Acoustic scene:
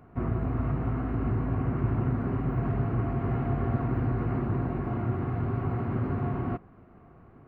car